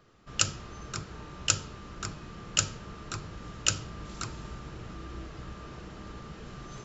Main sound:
valve